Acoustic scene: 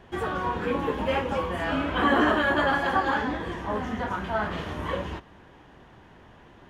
restaurant